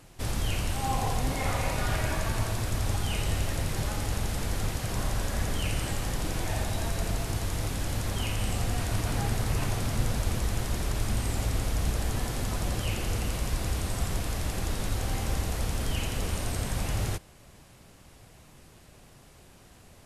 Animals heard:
unidentified bird